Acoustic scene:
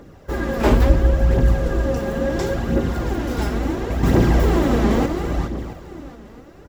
subway